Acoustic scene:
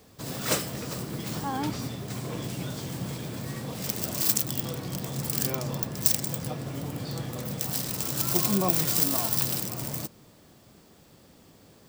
crowded indoor